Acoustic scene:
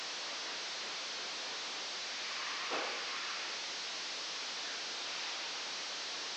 restroom